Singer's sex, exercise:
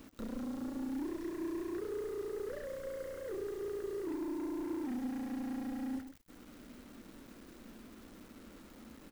female, arpeggios